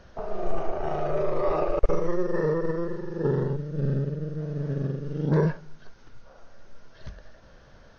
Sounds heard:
growling, animal